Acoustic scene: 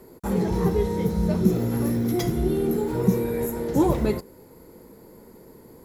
crowded indoor